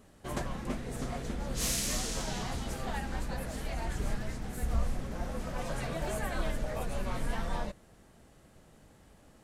RDJ-Metro01
Interior of metro train in Rio de Janeiro, Brazil. Few stops, announcement, big crowd of people. Recorded with DIY binaural glasses and Nagra Ares-P.